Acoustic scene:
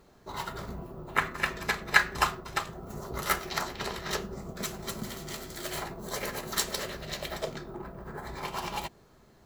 restroom